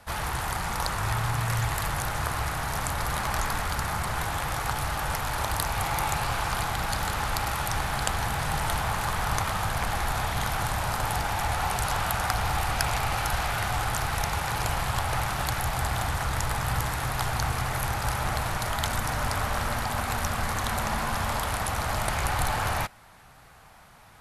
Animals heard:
Northern Cardinal